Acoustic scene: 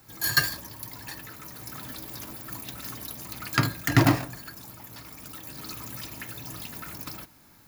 kitchen